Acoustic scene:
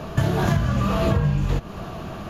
cafe